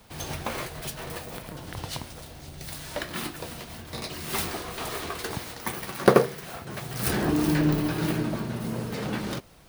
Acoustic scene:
elevator